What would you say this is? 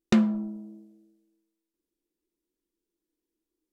this is tom sample of an 14" tom which i was messing around tuning to give different brightnesses and sustains
recorded with an sm57 directly on it and edited in logic
beat, hit, sample, tom